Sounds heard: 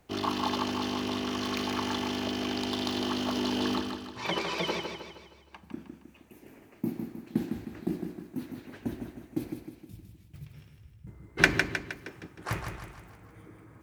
coffee machine, footsteps, window open close